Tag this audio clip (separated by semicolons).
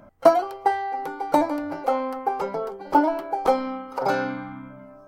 Banjo-music; Banjo; music